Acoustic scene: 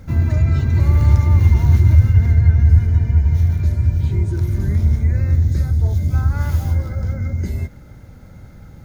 car